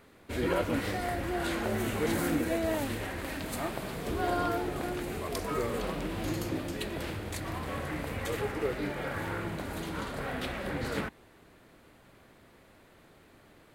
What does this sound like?
Feira de Chantada, Lugo
Walking over the fair-market of Chantada (Lugo) in the morning.
ambient, binaural, fair-market, field-recording, galicia, soundscape, walking